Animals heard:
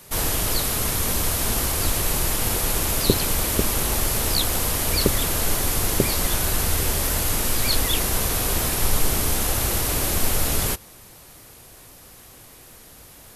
Eurasian Skylark